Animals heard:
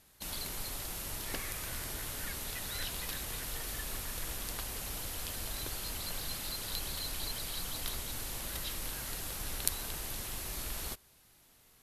Erckel's Francolin, Hawaii Amakihi